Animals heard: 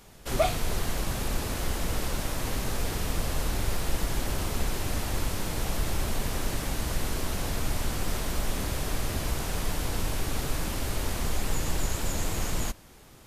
Black-and-white Warbler